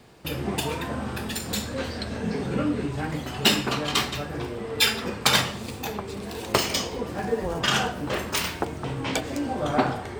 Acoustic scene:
restaurant